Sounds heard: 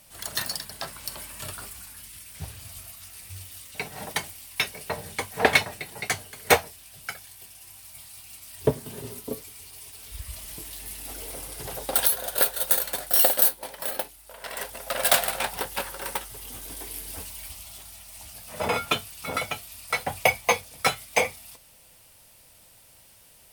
cutlery dishes, footsteps, running water